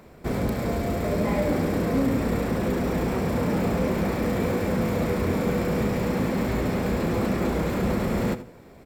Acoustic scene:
subway